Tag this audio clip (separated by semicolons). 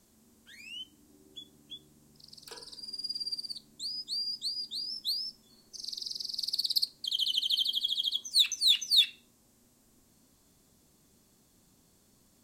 canaries; singing; fp24; shure; near; me67; me66; tweet; coincident; birds; hdp1